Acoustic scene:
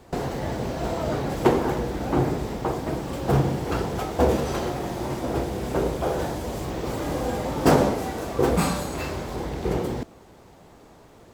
restaurant